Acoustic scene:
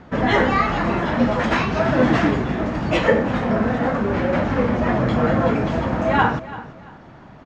restaurant